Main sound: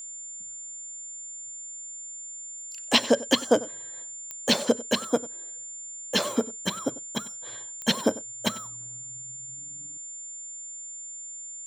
cough